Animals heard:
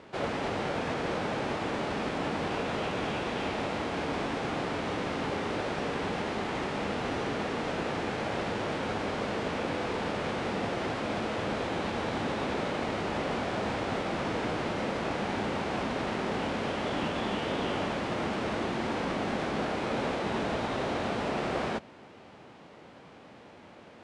Dark-eyed Junco, Ovenbird